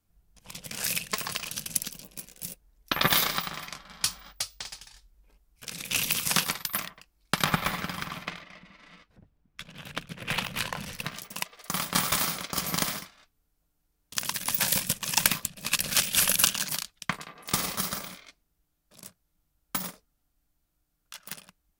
Searching coins.
{"fr":"Pièces de monnaie","desc":"Chercher des pièces.","tags":"piece monnaie argent sous"}